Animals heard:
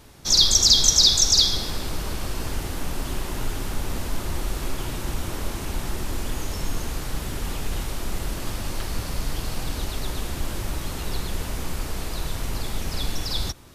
American Goldfinch, Brown Creeper, Ovenbird